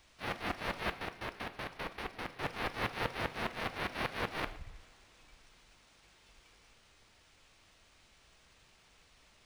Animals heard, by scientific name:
Platycleis affinis